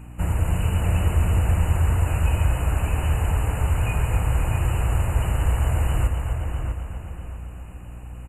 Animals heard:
Ovenbird